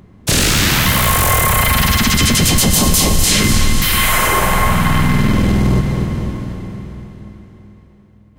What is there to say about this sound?
Cinematic Impact intro 02
inception, video, cinematic, free, hit, boomer, game, intro, boom, movie, effect, film, trailer, title, Impact, design, Tension